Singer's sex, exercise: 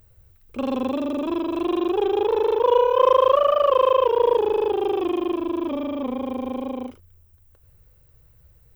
female, scales